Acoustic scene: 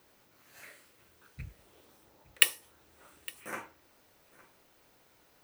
restroom